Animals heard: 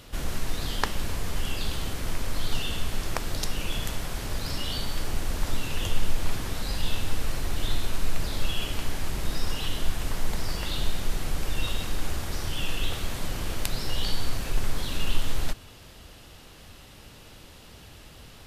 Red-eyed Vireo